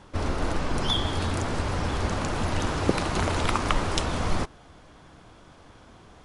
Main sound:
rain